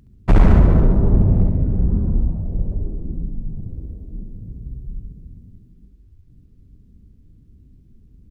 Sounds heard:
explosion